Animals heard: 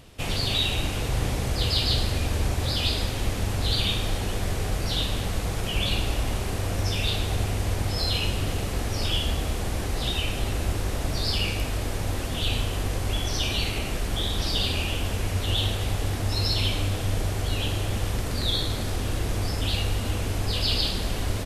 Red-eyed Vireo, Scarlet Tanager